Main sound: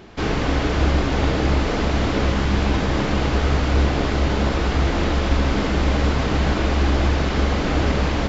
fan